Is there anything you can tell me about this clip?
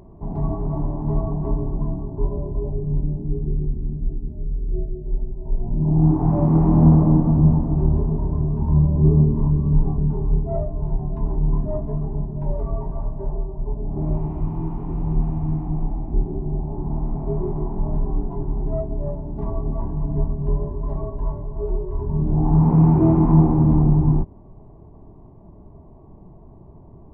A nice Ambient i´ve made with padshop-pro.
If you wanna use it for your work just notice me in the credits.
For individual sounddesign or foley for movies or games just hit me up.